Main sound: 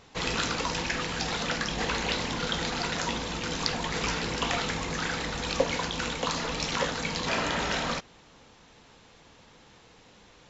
pump